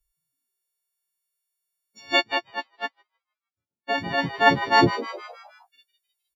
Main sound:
laughter